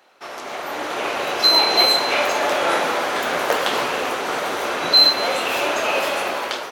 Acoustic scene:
subway station